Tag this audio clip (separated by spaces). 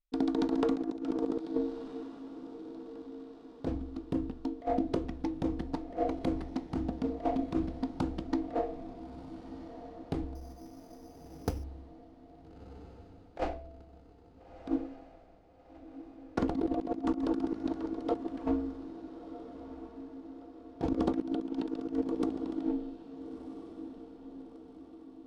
conga drum latin percussion roll